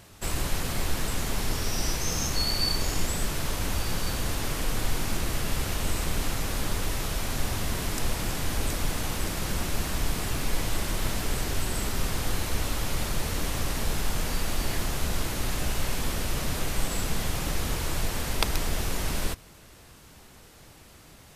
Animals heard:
Black-throated Green Warbler, Golden-crowned Kinglet